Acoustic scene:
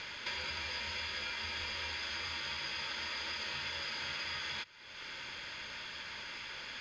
restroom